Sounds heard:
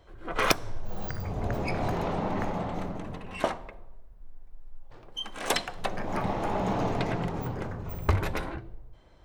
sliding door, door, domestic sounds and home sounds